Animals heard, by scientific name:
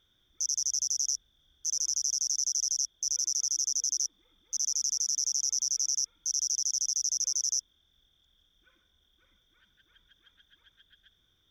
Svercus palmetorum